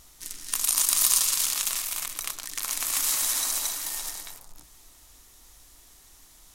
A sound of filling cereal into a bowl.
bowl, cereal, filling